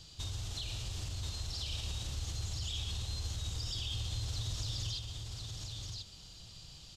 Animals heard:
Black-capped Chickadee, Ovenbird, Red-eyed Vireo